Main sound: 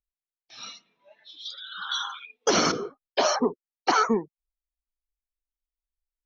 cough